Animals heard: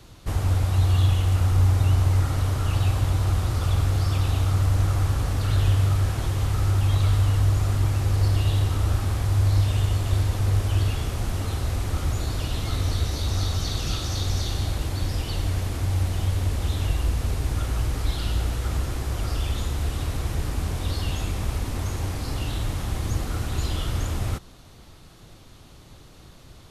American Crow, Black-capped Chickadee, Ovenbird, Red-eyed Vireo